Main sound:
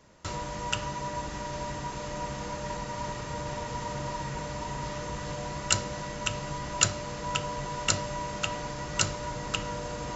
valve